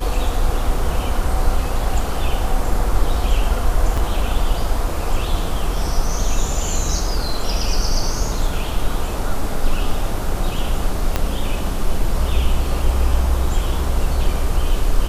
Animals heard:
Black-throated Blue Warbler, Northern Parula, Red-eyed Vireo